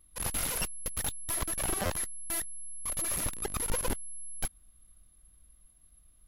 Scary glitch noises
I imported a hl2 map in audacity and well, it made weird glitch noises.
i dont have any real practical use for it other than it sounds creepy.
fear, movie, weird